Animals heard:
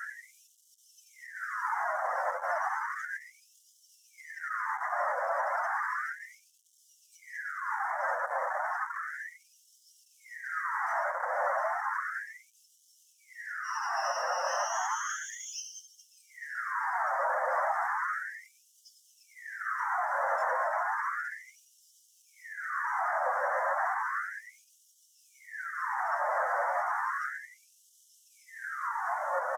Northern Parula